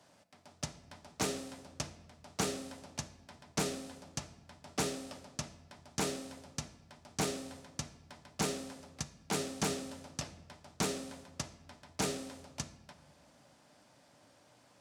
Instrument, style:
drum kit, rock